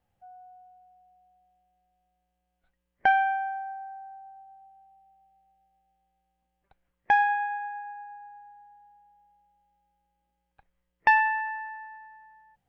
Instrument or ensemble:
electric guitar